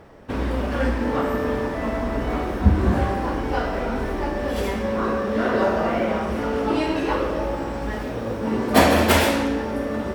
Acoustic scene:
cafe